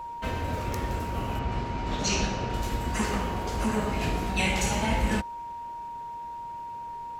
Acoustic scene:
subway station